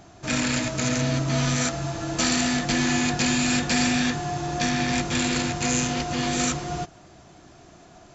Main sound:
slide rail